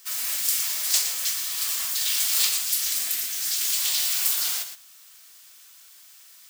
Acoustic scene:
restroom